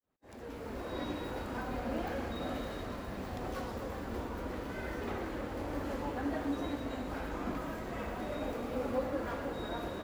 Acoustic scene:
subway station